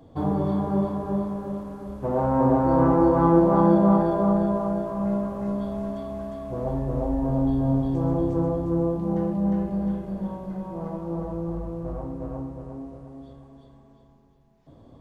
Ds.ItaloW.TrumpeterGirl.3
processed, sound, zoomh4